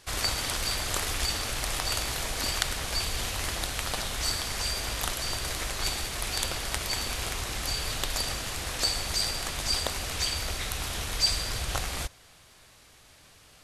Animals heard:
American Robin